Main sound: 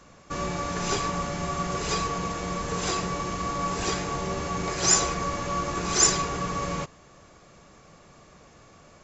slide rail